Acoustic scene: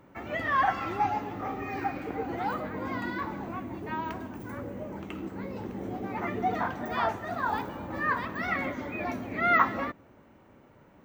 residential area